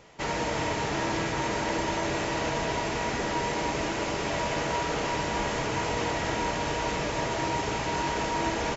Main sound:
fan